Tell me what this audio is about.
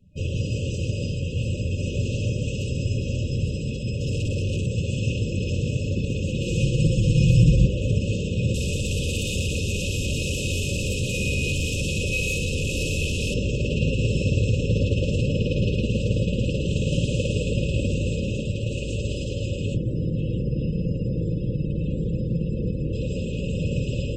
This is the warm up then lift off of an Erickson Sky Crane. It was operating out of the central Cascade mountains in Washington state, in the US. This helicopter is for fire fighting, and can carry 3,000 gallons of water or retardant to a fire - it's enormous. There are only 31 Sky Cranes in existence, and in August of 2018 we have two of them fighting fires in our surrounding mountains.
chopper, fire, helicopter, helo, methow, turbine, winthrop